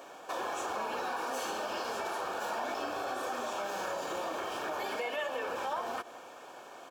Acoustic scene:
crowded indoor